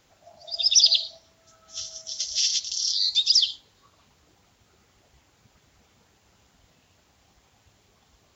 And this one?
City birds before dawn
Cute little birds recorded from my window at 5.30am
birds, birdsong, dawn, home-recording, morning, nature